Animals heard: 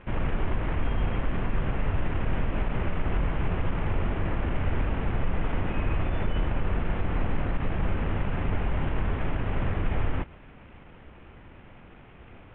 Hermit Thrush, Yellow-rumped Warbler